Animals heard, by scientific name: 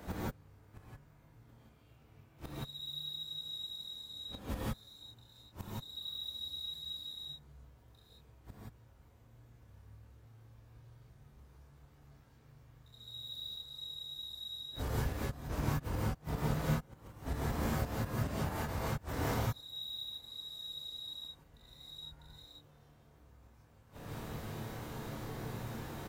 Teleogryllus commodus